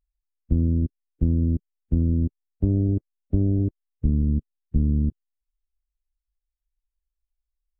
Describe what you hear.
85bpm - 1 bass chord progression A
Simple bass line in the key of C minor under chord progression A at 85bpm. This should accommodate any other riffs in the key of C minor under chord progression A in this pack.
85-bpm, 85bpm, bass-line, chord-progression-A, simple-bass-line, simple-riff